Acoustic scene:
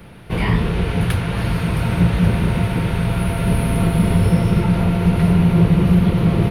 subway